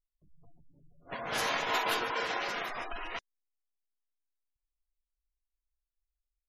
metal Chair
dragging, floor, chair